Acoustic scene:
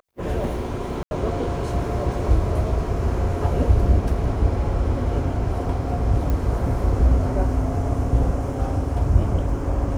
subway